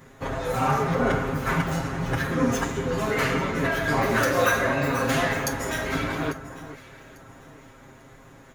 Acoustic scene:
crowded indoor